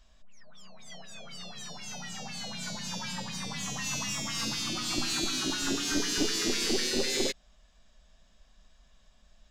Stab fx for hardstyle, house
Created with audacity
electro, fx, hardstyle, hit, house, stab